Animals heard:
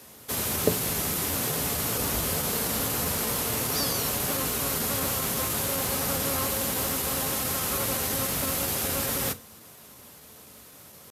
Hawaii Amakihi